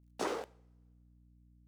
Transition Swoosh
swish, swoosh, transition, whoosh, sfx, effect, powerpoint